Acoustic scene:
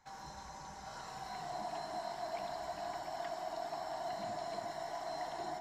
restroom